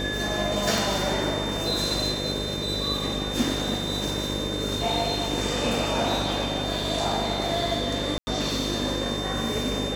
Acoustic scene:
subway station